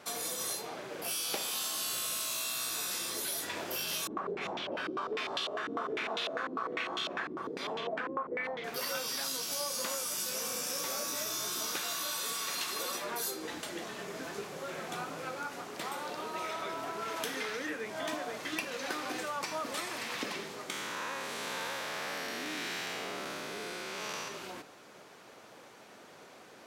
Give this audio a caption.
workers cuban +bandsaw
Group of cuban men working on a small new building beside other buildings. bandsaw cutting stuff often heard over the chatter, chipping sounds, and light, offmic traffic.
bandsaw, construction, crowd, cuba, walla, workers